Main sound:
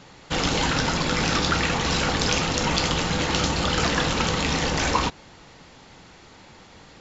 pump